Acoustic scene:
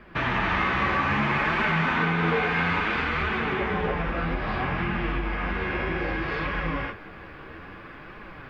residential area